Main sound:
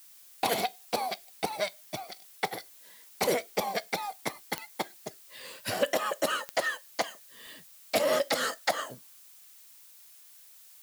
cough